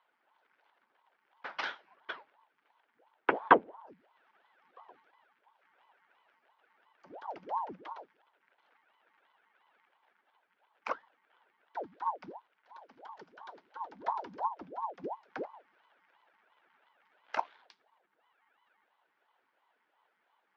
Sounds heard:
cutlery dishes, keyboard typing, phone ringing